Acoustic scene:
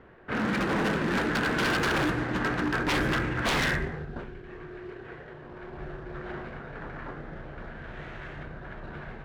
elevator